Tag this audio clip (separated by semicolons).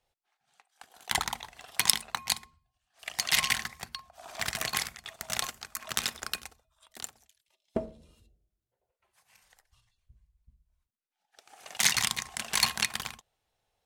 onesoundperday2018; peanuts